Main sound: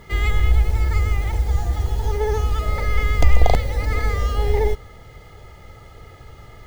mosquito